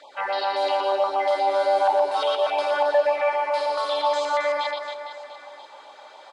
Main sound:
violin